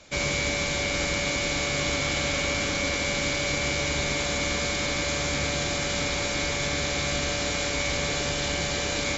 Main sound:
pump